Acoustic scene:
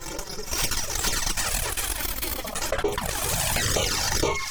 kitchen